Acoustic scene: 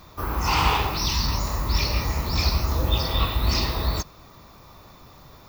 park